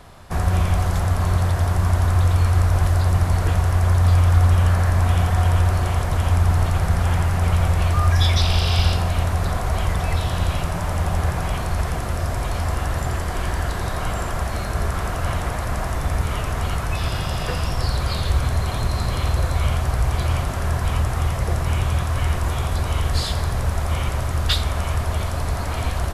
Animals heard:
Red-winged Blackbird